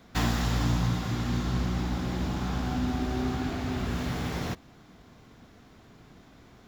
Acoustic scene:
street